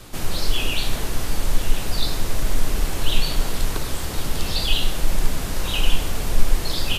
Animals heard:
Ovenbird, Red-eyed Vireo